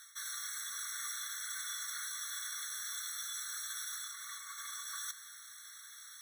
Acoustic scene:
kitchen